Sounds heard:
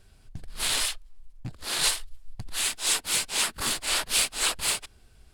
tools